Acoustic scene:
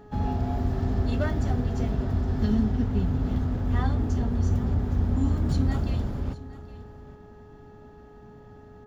bus